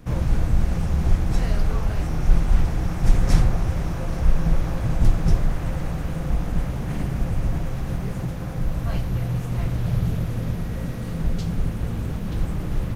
Tramway and Subway (Metro) Ride in Vienna, Austria
Inside Tramway (along Ringstraße) and Subway (Metro) in Vienna, Austria. It starts on the Ringstraße street in front of the Vienna State Opera with an incoming tramway, doors opening, getting onboard. Inside there are people chatting, 2 stops with announcements, then leaving tramway at a metro station, outdoor traffic noise, elevator sounds, subway platform ambience (U3 Volkstheater), an incoming subway, and a short subway ride with announcement (U3 Neubaugasse), ambience, then leaving subway. XY recording with Tascam DAT 1998, Vienna, Austria
Inside, Voices, Tramway, Traffic, Vienna, Crowd, Announcements, Stereo, Cable-Car, Field-Recording